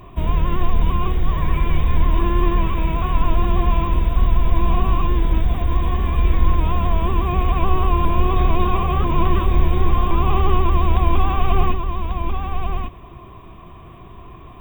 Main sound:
mosquito